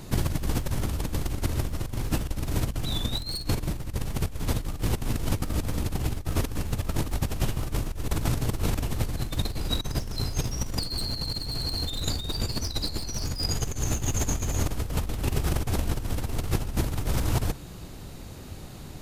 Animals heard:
Eastern Wood pewee, Winter Wren